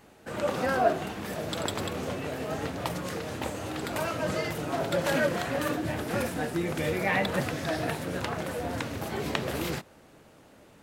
Souks Marrakesch 2
Atmosphere walking through she "Souks", the biggest market on the african kontinent.
Marokko, north, africa, Marrakech